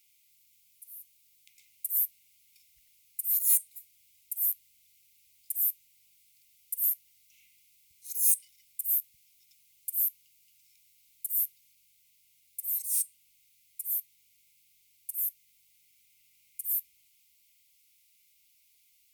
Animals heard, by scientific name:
Ephippiger diurnus